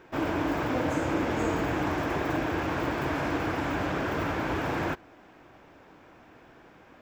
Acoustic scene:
subway station